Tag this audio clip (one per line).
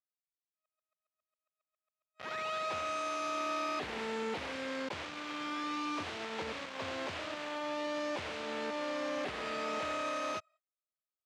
EL
horse